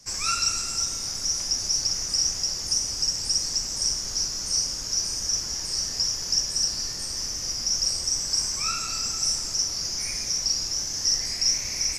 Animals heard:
Black-faced Antthrush, Plumbeous Antbird, White-throated Toucan, unidentified bird